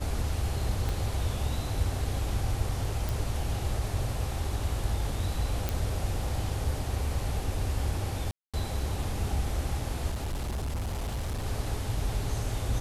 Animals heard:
Eastern Wood-Pewee